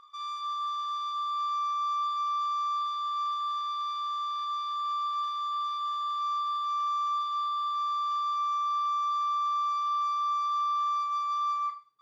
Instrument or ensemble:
baroque alto recorder